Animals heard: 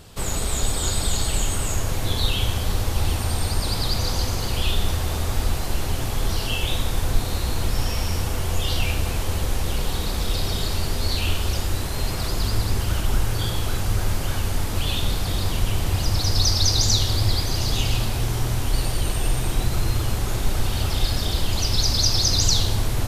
Black-and-white Warbler, Black-throated Blue Warbler, Chestnut-sided Warbler, Eastern Wood pewee, Golden-crowned Kinglet, Mourning Warbler, Red-eyed Vireo